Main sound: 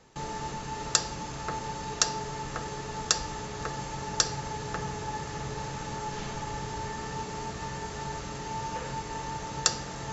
valve